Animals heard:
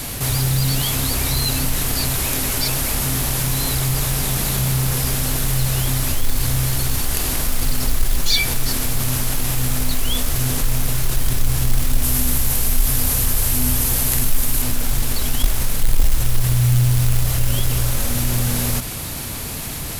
Hawaii Amakihi